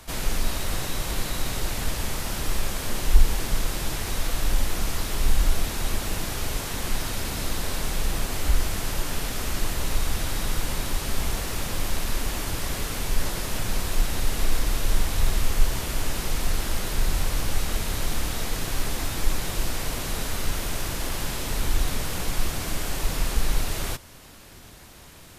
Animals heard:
Mountain Chickadee